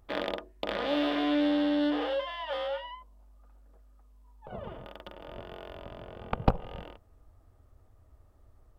Recording of a very annoying squeaking kitchen door, using a home-made contact mic stuck to the door with heavy duty sticky-tape.Sorry, there is a bit of background noise on the recording coming from the TV in the next room. Should still be usable, though.afterwards I oiled the hinges on the door as it was driving me mad :)